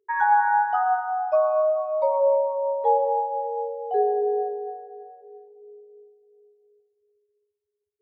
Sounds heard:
mallet percussion, percussion, musical instrument, music